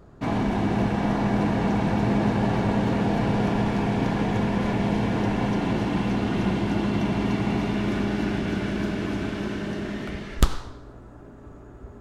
freezer inside
Stuck the mic in the freezer for a second.